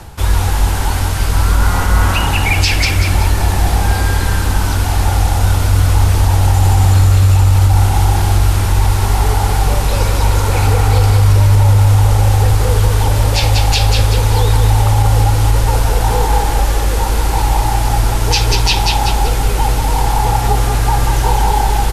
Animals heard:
Common Bulbul, Northern Puffback, Red-eyed Dove, Ring-necked Dove